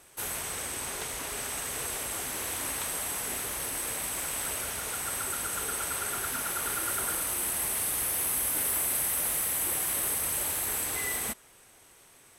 Jaguar Creek Belize
Ambient field-recording of the daytime nature sounds along Jaguar Creek, Belize.
mini-disc
field-recording, bush, Belize, trees, tropical, Central-America, nature-sounds, tropics, nature, rain, forest, Blue-hole, Maya, ambient